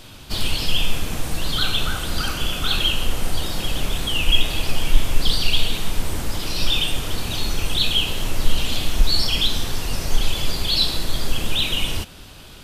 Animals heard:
American Crow, Red-eyed Vireo